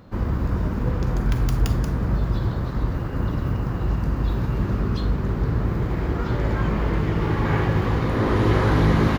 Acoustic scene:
park